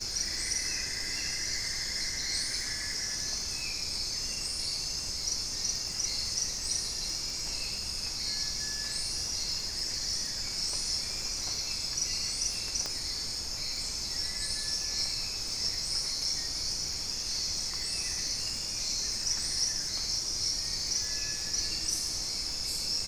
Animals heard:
Amazonian Barred-Woodcreeper, Black-faced Antthrush, Cinereous Tinamou, Cinnamon-throated Woodcreeper, unidentified bird